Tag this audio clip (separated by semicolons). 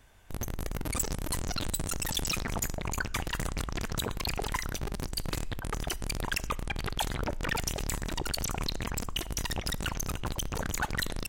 digital; synth; noise; percussive; modular; glitch